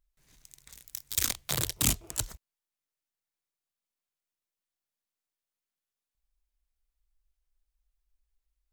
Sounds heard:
domestic sounds and home sounds